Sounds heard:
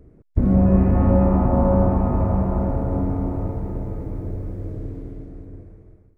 gong, percussion, musical instrument, music